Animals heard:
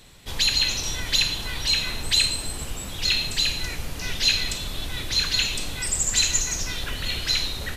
American Robin, Black-capped Chickadee, White-breasted Nuthatch